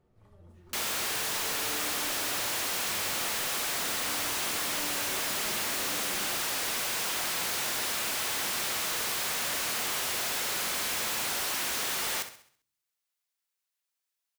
Orchestra prepare to play
Open air playing. Orchestra prepare. Vitebsk's Philarmonic
tuning, backstage, orchestra, audience